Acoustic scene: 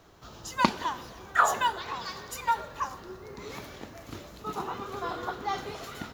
park